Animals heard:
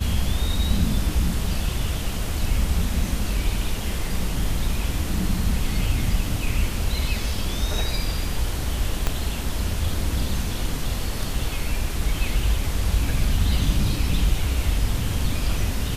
American Robin, Black-throated Green Warbler, Eastern Wood pewee